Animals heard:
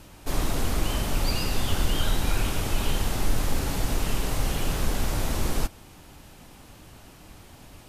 Eastern Wood pewee, Scarlet Tanager